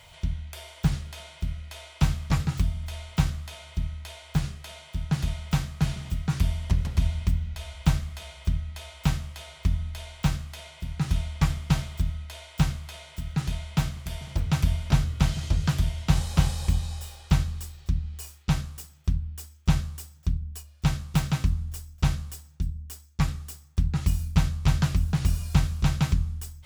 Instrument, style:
drum kit, rock